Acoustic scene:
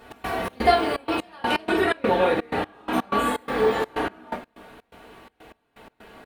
crowded indoor